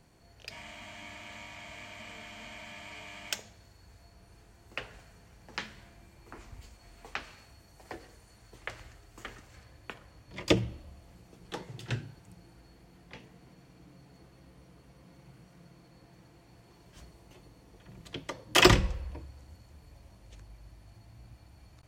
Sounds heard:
bell ringing, door open close, footsteps